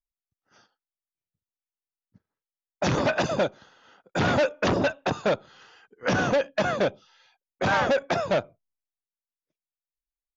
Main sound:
cough